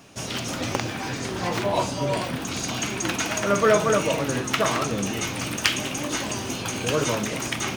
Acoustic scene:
crowded indoor